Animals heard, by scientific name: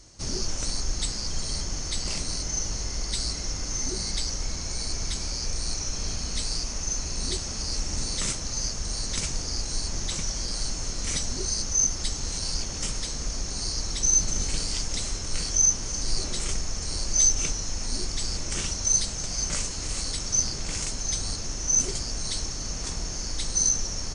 Leptodactylus latrans